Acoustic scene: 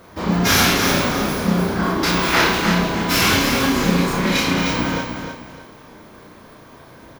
cafe